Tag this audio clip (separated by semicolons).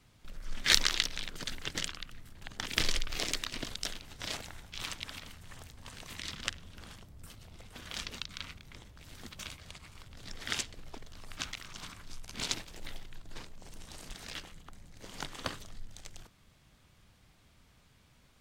stone; rocks; scraping; pebbles